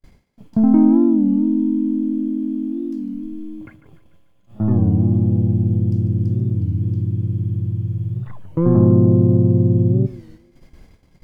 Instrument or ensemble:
electric guitar